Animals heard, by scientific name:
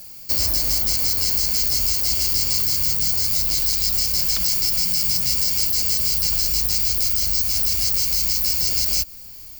Cicada orni